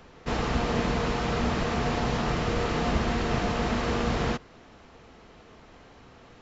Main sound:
fan